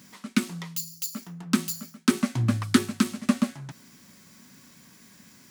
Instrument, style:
drum kit, funk